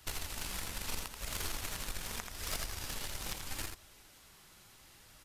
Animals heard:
Yellow-rumped Warbler